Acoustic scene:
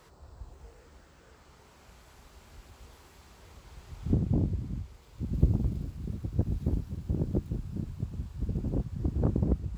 residential area